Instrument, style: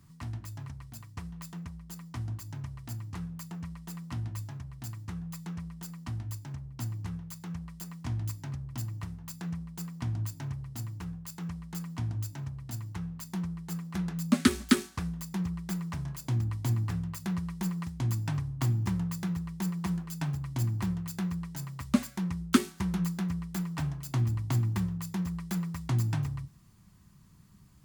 drum kit, latin